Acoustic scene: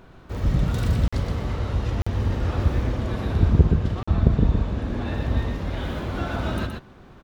residential area